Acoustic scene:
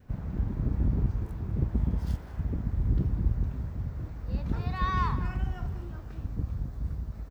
residential area